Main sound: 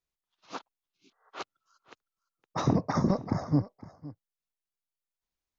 cough